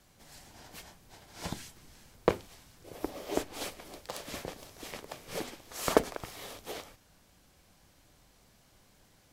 lino 13d sportshoes onoff
Putting sport shoes on/off on linoleum. Recorded with a ZOOM H2 in a basement of a house, normalized with Audacity.
footsteps, steps